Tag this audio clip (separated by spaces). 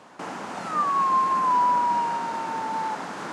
beach mixing-humans mixinghumans sea sound-painting yell yelling